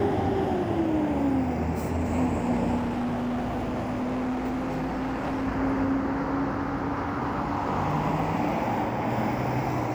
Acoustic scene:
street